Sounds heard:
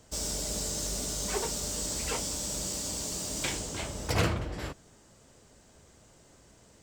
sliding door, hiss, door, domestic sounds and home sounds